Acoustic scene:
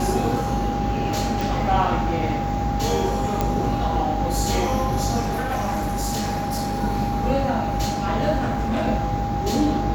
cafe